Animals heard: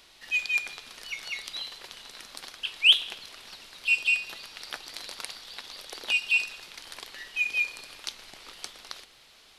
Hawaii Amakihi, Iiwi